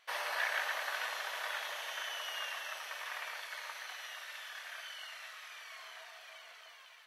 Hilti angle grinder 230mm (electric) running once cutting steel and slowing down.